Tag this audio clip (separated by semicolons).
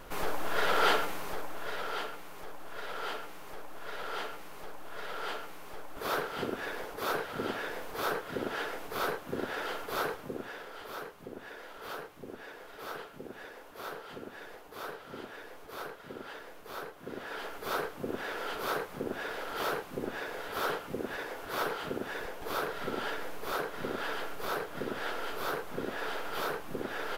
breath; runing-repiration; scaling-respiration